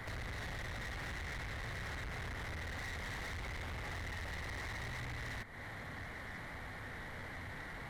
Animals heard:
Veery